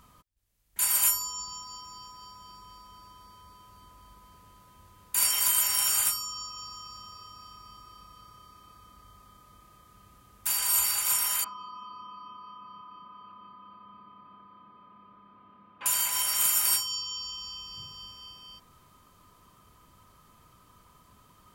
Vanha 1940-luvun malli. Puhelin soi, pirisee huoneessa. Luuri ylös ja alas.
Paikka/Place: Suomi / Finland / Helsinki
Aika/Date: 08.12.1982